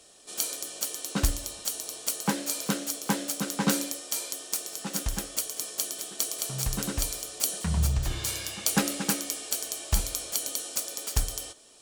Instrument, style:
drum kit, jazz